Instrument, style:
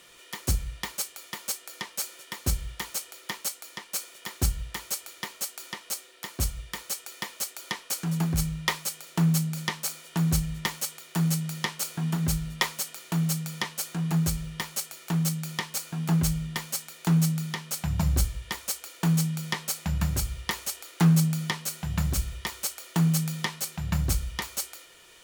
drum kit, afrocuban